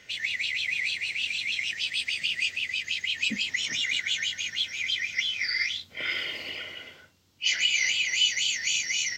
Cartoon Spinning (3x)
Three takes of me making a funny spinning noise.